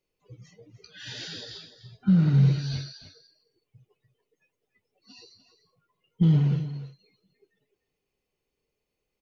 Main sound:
sigh